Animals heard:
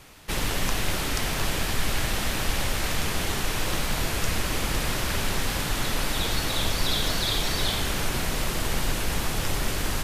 Ovenbird